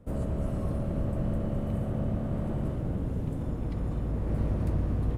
110810-bye bye wild car park
10.08.2011:eleventh day of ethnographic research about truck drivers culture. Entry from the wild car/truck park in Bajle in Germany. Noise made by truck engine, swoosh of converter, German radio, navigation signals, sighing truck driver.